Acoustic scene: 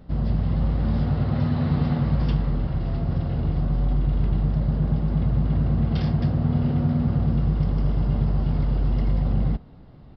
bus